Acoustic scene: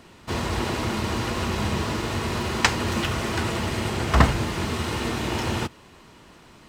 kitchen